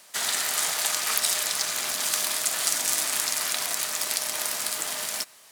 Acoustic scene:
kitchen